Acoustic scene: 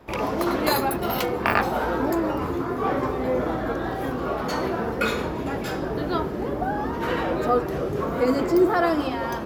restaurant